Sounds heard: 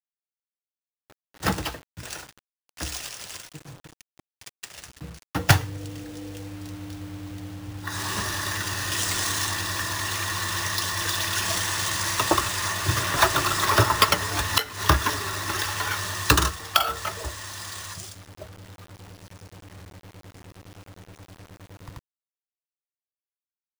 cutlery dishes, microwave, running water